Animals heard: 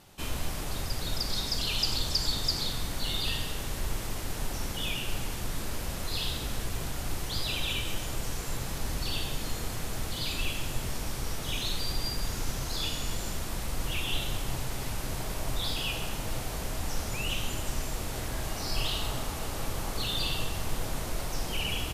Black-throated Green Warbler, Blackburnian Warbler, Great Crested Flycatcher, Ovenbird, Red-eyed Vireo, Unknown